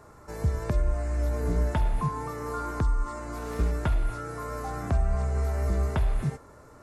CHILL OUT BELL LOOP 114BPM
I did this bell influenced instrumental loop with a chill out flavour with no specific purpose in mind. Maybe you can find it useful for your project. Enjoy!
lowkey, bells, synthwave, loop, tech, chillout